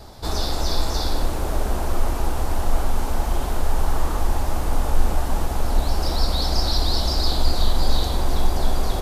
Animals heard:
Common Yellowthroat, Ovenbird